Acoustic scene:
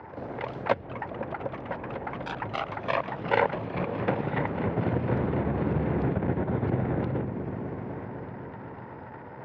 car